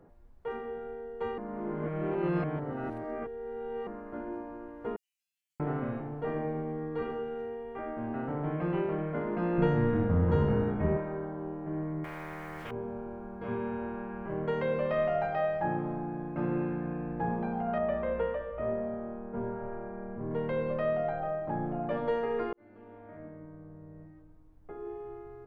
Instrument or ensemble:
solo piano